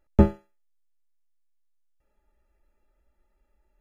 Simple Beam Click Sound
UI sound effect. On an ongoing basis more will be added here
And I'll batch upload here every so often.